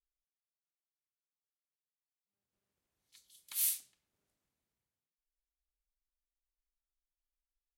open sparkling water
Noise from pub/club/bar
club, cz, czech